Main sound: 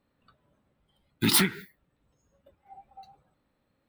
sneeze